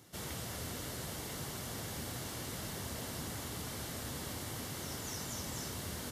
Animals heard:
American Redstart